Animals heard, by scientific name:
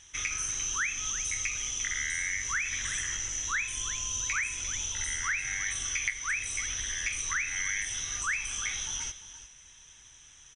Leptodactylus fuscus, Pithecopus azureus